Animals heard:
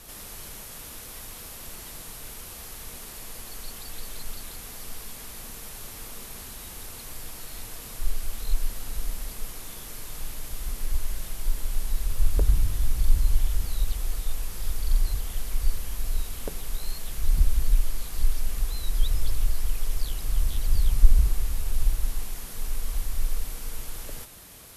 Eurasian Skylark, Hawaii Amakihi